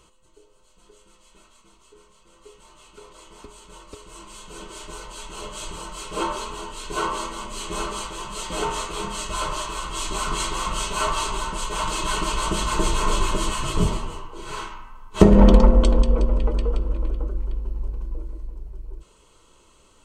contact mic on satellite dish04
Contact mic on a satellite dish in my backyard. Rubbing the dish and then plucking the edge with my finger.